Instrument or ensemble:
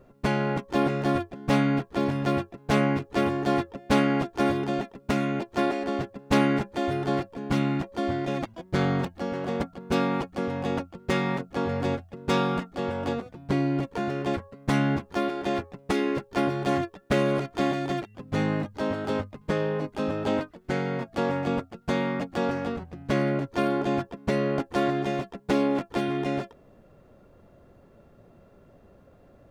acoustic guitar